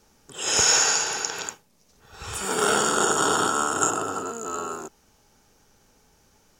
The sound of breathing with bronchitis